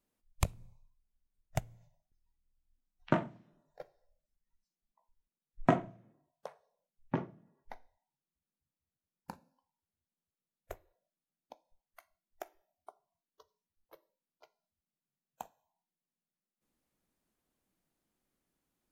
ball handling1
Sound of a stress ball contacting with hands.